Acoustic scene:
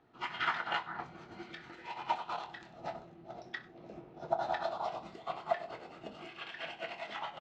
restroom